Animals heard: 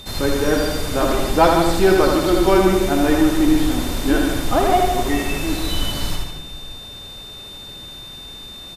Common Yellowthroat, Hermit Thrush